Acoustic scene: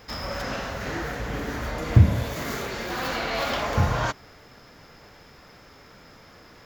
crowded indoor